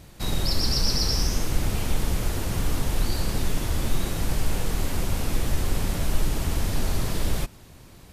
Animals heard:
Black-throated Blue Warbler, Eastern Wood pewee